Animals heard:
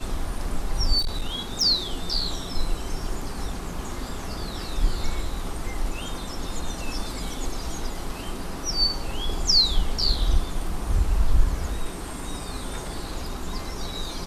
Rufous-collared Sparrow